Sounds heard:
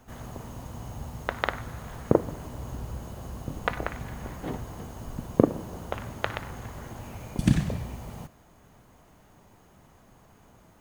fireworks, explosion